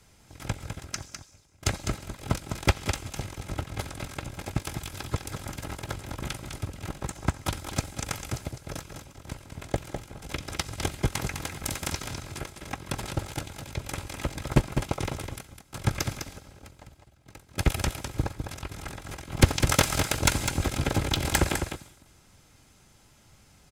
A hydrophone recording manipulated by granular synthesis.